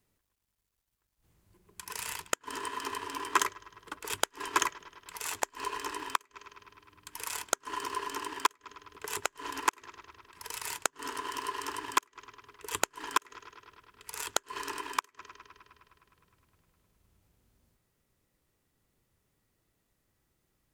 Puhelin, numeron valinta, lankapuhelin, pöytäpuhelin / An old landline telephone, dialing, receiver, pick up, hang up, analogic, various versions, 1950s
Vanha 1950-luvun malli. Luuri ylös, valitaan numero valintalevystä pyörittämällä, luuri alas. Erilaisia.
Paikka/Place: Suomi / Finland / Helsinki
Aika/Date: 08.12.1982